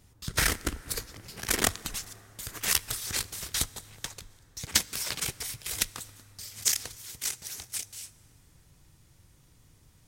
siscors cutting paper
Recording of metal scissors cutting through paper.
cutting, paper, scissors